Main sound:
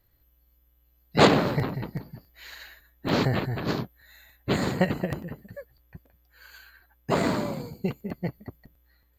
laughter